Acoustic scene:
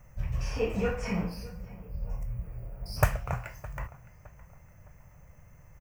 elevator